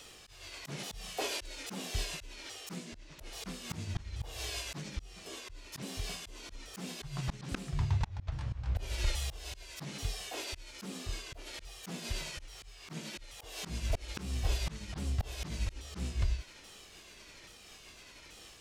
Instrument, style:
drum kit, rock